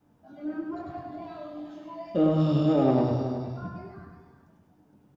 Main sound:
sigh